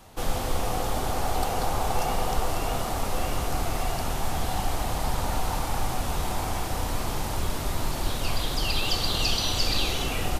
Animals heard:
Black-throated Green Warbler, Ovenbird, Red-breasted Nuthatch, Scarlet Tanager